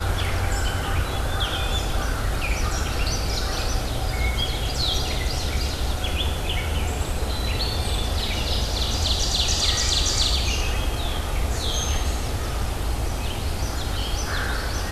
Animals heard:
American Crow, Gray Catbird, Ovenbird